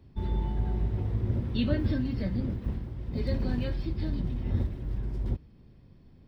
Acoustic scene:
bus